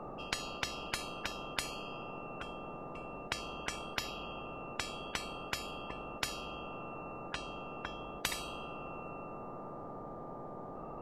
bronze glocke
Stroked a bronze bell with a bronze club.
bell, bronze